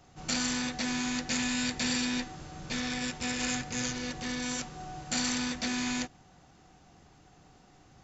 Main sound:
slide rail